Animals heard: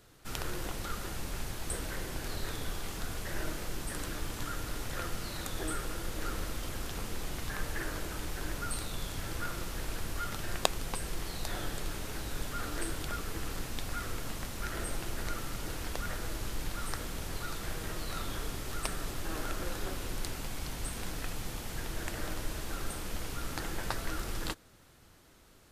American Crow, Red-winged Blackbird